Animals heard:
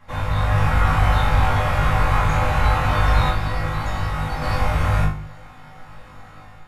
Common Yellowthroat, Purple Finch